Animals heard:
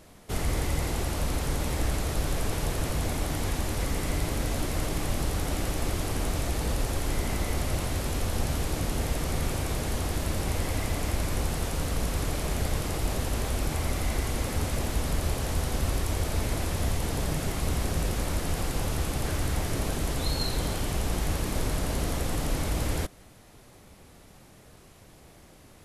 Eastern Wood-Pewee